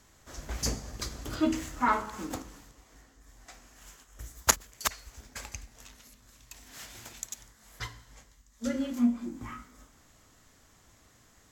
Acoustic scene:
elevator